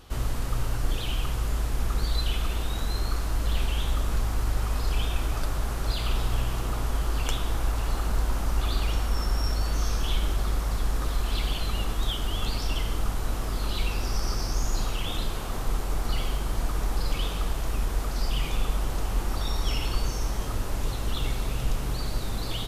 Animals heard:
Black-throated Blue Warbler, Black-throated Green Warbler, Eastern Wood pewee, Red-eyed Vireo, Scarlet Tanager